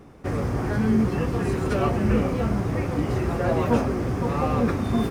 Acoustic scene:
subway